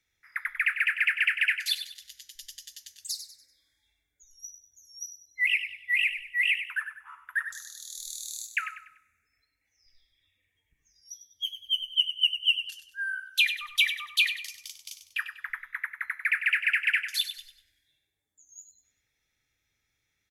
Content warning
A very clear and pure sound of the nightingale song in the forest. Recorded at night in the North-West Russia.
field-recording, bird, nature, spring